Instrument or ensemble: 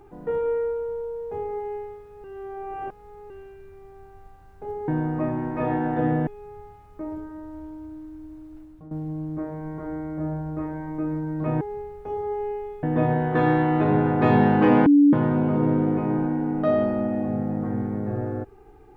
solo piano